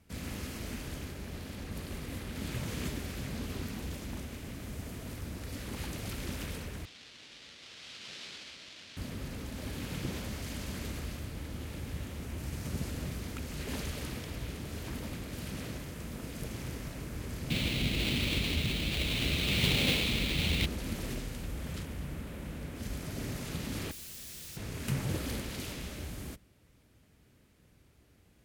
Beach Waves - Close Distance
I recorded these beach waves within a few inches from the water at a beach in Florida with my Tascam DR-05.
asmr, beach, close, seashore, shore, water, waves